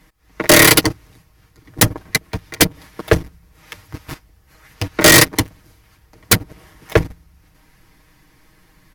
05 Renault duster hand Brake
Sound of Renault Duster handbrake inside car
handbrake, renault, duster